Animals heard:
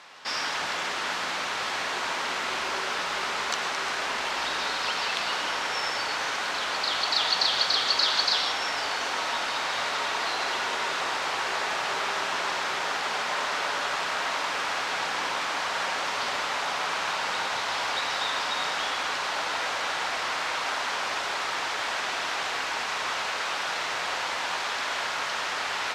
American Goldfinch, Black-throated Green Warbler, Ovenbird